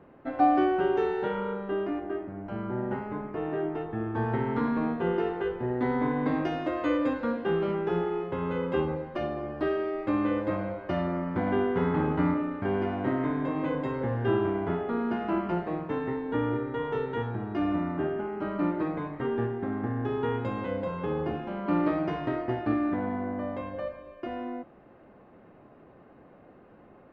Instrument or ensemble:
solo piano